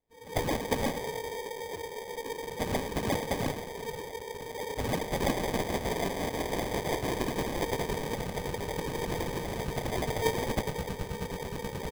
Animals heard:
Brown Babbler, Variable Sunbird